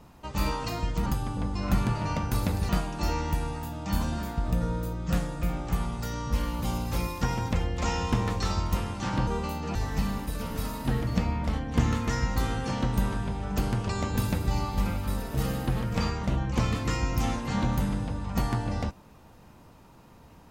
Slow and Easy
This loop was taken from a song that I am currently working on for my baby girl.
acoustic, calm, easy, jazz, listening, mellow, moody, Rock, slow, Soft, soothing